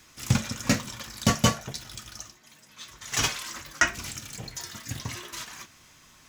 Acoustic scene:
kitchen